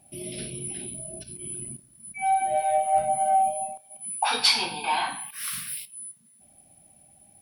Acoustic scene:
elevator